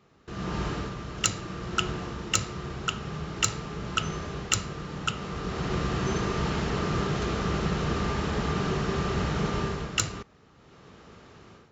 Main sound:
valve